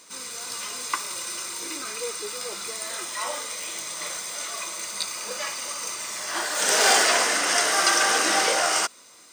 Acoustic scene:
restaurant